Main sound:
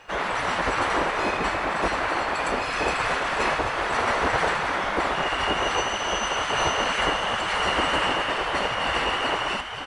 drip